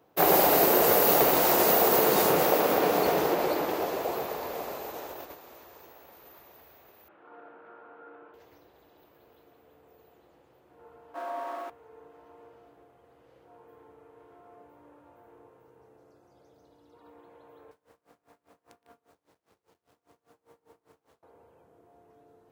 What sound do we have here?
A recording of an Amtrak train going through Cornelia near downtown at 6:00 AM. Goes by pretty quickly.
fast, loud, Public, Transportation, Countryside, Country, Travel, Amtrak, Trains, Free, Locomotive, quick, Transport, Georgia, Train